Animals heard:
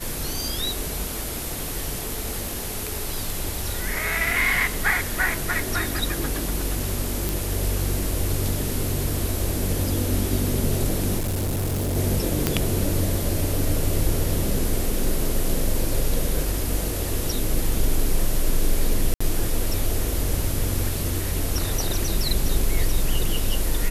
Erckel's Francolin, Hawaii Amakihi, Warbling White-eye